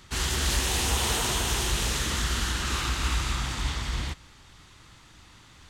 Loud traffic on wet 6-lane street, cars are starting and stopping when lights turn red/green
Lots of cars are passing the microphone from side to side on a wet 6 lane street. with nearby traffic lights turn red or green they start or stop.
Recorded with a ~30cm AB pair of Neumann KM183 Microphones on a Zoom H4.
fast, road, city, passing, cars, traffic, rain, streetlights, street, hamburg, horns, loud, wet